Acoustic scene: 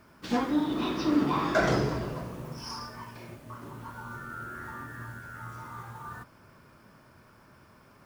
elevator